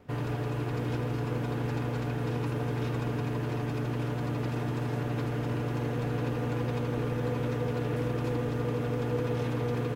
microwave loop
Sound of a microwave at work. Recorded with a Sony IC Recorder and processed in FL Studio's Edison sound editor.